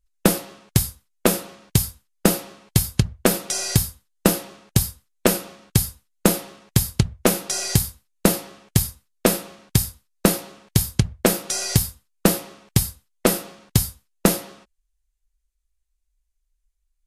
A drum pattern in 4/4 time. Decided to make an entire pack up. This is an ordinary 4-4 time drum pattern. I think I will do some more 4-4, 3-4 and 6-8 time patterns to add into here. The others I do will go into a separate drum patterns pack.